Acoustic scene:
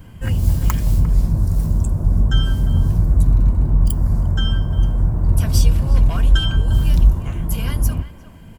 car